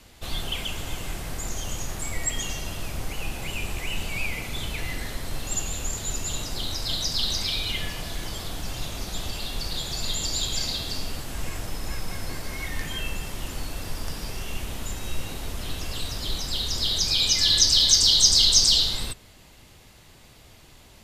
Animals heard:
American Crow, Black-and-white Warbler, Black-capped Chickadee, Black-throated Green Warbler, Ovenbird, Red-breasted Nuthatch, Red-eyed Vireo, Rose-breasted Grosbeak, Wood Thrush